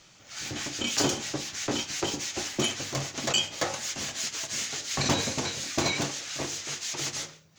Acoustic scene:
kitchen